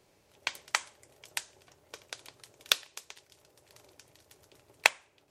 Fire crackles in the fireplace
The sound of a fire burning in the fireplace
burn, burning, crackle, crackling, fire, fireplace, flame, flames, mountains, tatra